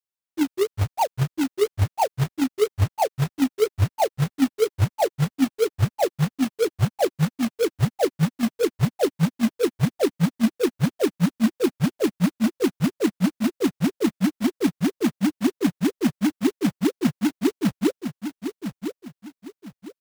Patch1 Small 3 LFO patch
Part of a little private dare with user gis_sweden.
I had to create a virtual synth patch with 3 LFOs. 2 of the LFOs would modulate the Oscillator and the other LFO was to modulate the Voltage Controlled Amp.
The sound was to last 30s.
The sound starts with a pop because the Oscillator and the LFOs are free-running and there was no instruction to use an Envelope to control the sound volume (so basically the synth is always 'On', whether you press a key or not).
This sound was created using the kamioooka VST from g200kg. The Oscillator was set to sine wave and the 3 LFOs to triangle.
kamioooka, LFO, modular, rhythmic, synth, threelofpatch, virtual-modular, VST-modular